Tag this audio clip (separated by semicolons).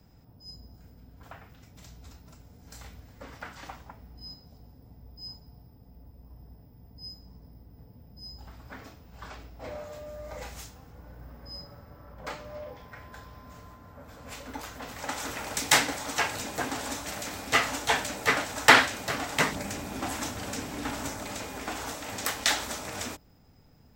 copier; copy-job; Copy-Room; office